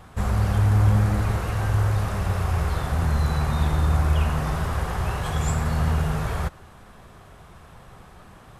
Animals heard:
Common Grackle